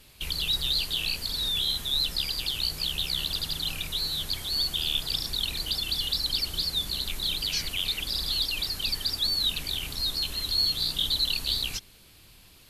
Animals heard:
Eurasian Skylark, Hawaii Amakihi